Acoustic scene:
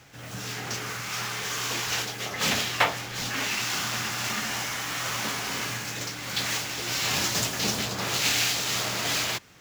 restroom